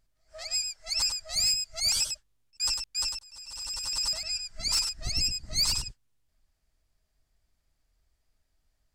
this bird is named Chillewippa Transientus
artificial, bird, chillewipp, chirp, nature, ornitology, song